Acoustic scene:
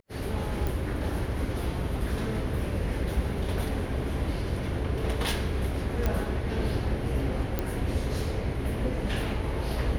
subway station